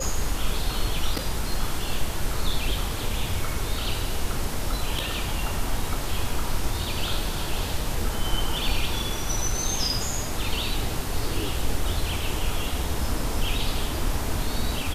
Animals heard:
Black-throated Green Warbler, Hermit Thrush, Red-eyed Vireo